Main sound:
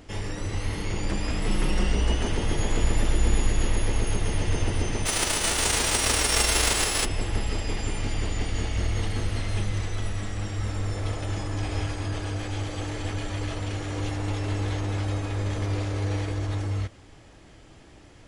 washing machine